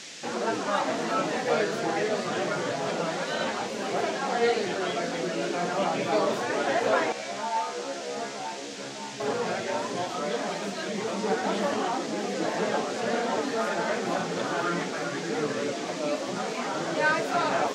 conference chatter 3
About 2:50 of nondescript chatter of a medium sized crowd. Recorded from a conference, in-between speakers.
ambiance, chatter, conference, conversation, crowd, noise, office, people